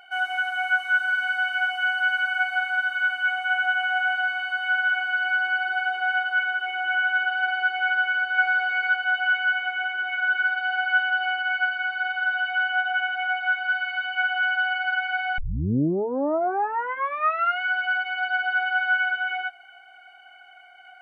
LAYERS 013 - FRYDAY is an extensive multisample package containing 128 samples. The numbers are equivalent to chromatic key assignment covering a complete MIDI keyboard (128 keys). The sound of FRYDAY is one of a beautiful PAD. Each sample is one minute long and has a noisy attack sound that fades away quite quickly. After that remains a long sustain phase. It was created using NI Kontakt 4 and the lovely Discovery Pro synth (a virtual Nordlead) within Cubase 5 and a lot of convolution (Voxengo's Pristine Space is my favourite) as well as some reverb from u-he: Uhbik-A.